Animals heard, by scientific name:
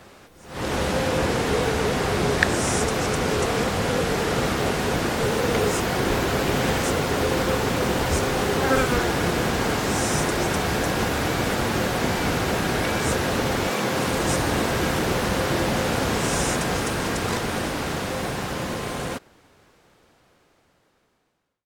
Yoyetta humphreyae